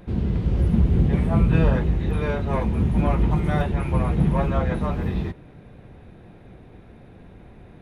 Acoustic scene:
subway